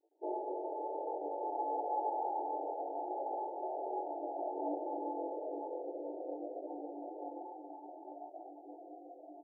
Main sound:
truck